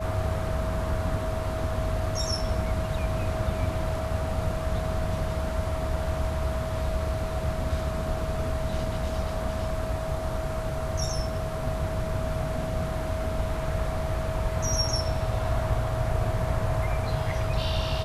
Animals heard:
Red-winged Blackbird